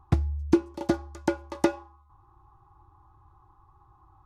Djembe Loop 10 - 120 BPM
A djembe loop recorded with the sm57 microphone.